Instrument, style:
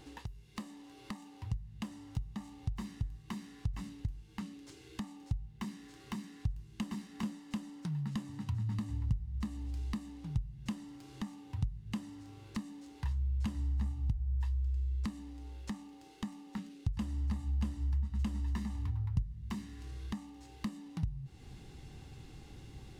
drum kit, rock